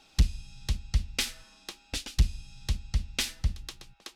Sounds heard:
drum, drum kit, percussion, musical instrument, music